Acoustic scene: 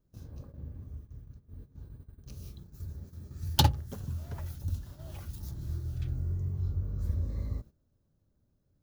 car